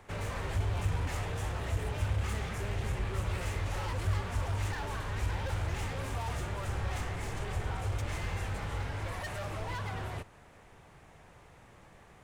The chatter of the crowd and the announcer's voice at a minor league baseball game in Lancaster, PA, USA.
During this segment an inning ends and some between-inning entertainment occurs- "big-glove" boxing. It's a couple of kids with enormous boxing gloves fighting for about one minute.
You can hear two girls chatting about the ball club mascot, "Cylo", who clowns around with the audience.
As for the actual game, there may be the sound of a hit ball early in the recording.
ambience, ambient, baseball, field-recording, league, minor, stands